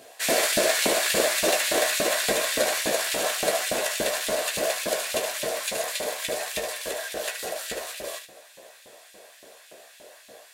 mrecord14 sanding belt edit
A Grinder running and shutting down.
belt, grinder, sanding